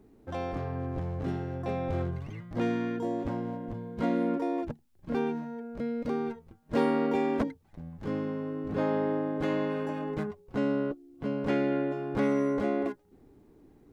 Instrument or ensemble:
acoustic guitar